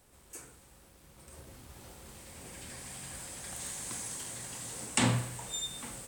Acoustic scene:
elevator